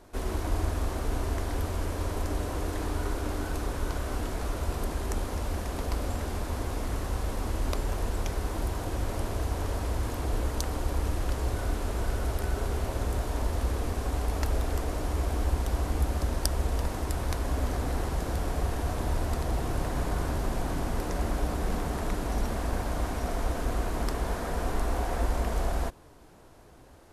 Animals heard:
American Crow